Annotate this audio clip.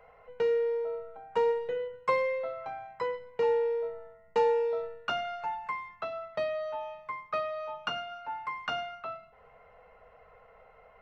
Song4 PIANO2 Do 4:4 80bpms
bpm, Chord, Do, Piano, rythm